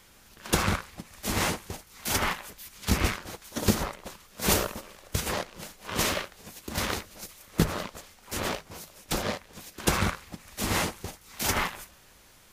Foot steps in snow
footsteps, walking, snow, steps, Foot